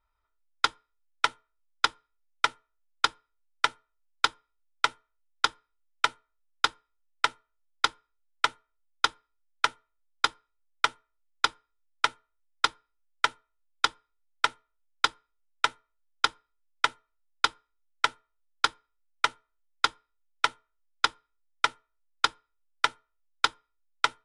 Wittner 100 BPM
Wooden Wittner metronome at 100 BPM, approx 1 minute duration.
tick-tock, 100-bpm, wittner-metronome